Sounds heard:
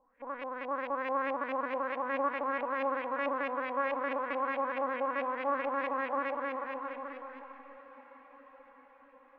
insect, wild animals, animal